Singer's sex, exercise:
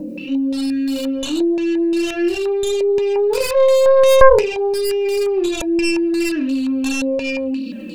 female, arpeggios